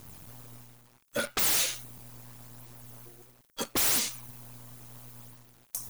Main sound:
sneeze